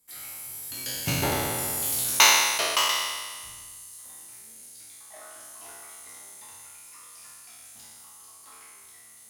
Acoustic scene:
kitchen